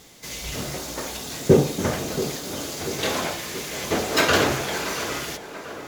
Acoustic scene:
kitchen